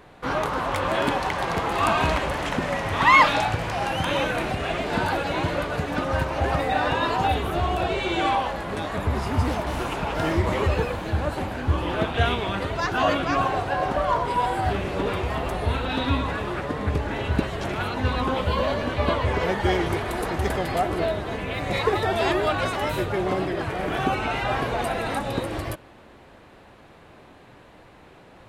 domingo familiar por la educacion 08 - canticos varios
ahora guacho el pueblo se organiza
el que no salta es infiltrado
esta cancion no rima, no importa, estoy contento
de fondo rosa espinoza
recital, crowd, park, santiago, chile, estudiantil, ohiggins, familiar, educacion, movimiento, publico, domingo, parque